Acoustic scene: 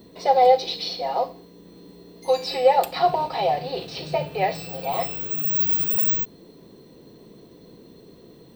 kitchen